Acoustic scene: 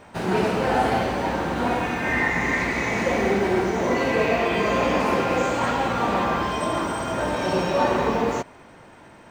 subway station